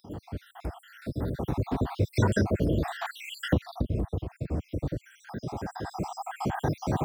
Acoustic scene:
bus